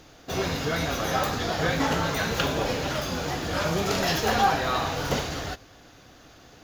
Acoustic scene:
crowded indoor